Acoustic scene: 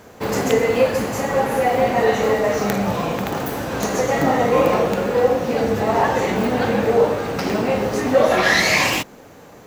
cafe